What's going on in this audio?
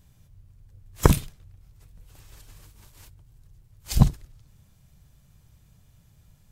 Dragon Wing Flap
A dragon (or large flying bird) wing flap.